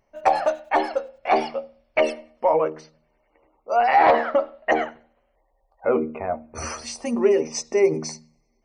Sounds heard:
speech, cough, human voice, respiratory sounds